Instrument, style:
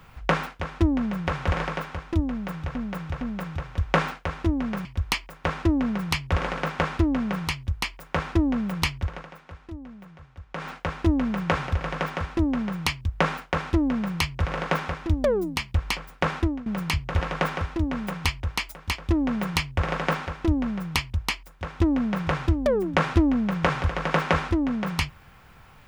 drum kit, latin